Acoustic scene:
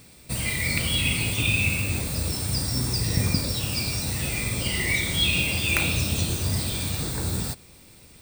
park